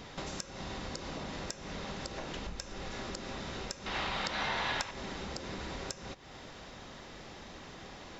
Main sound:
valve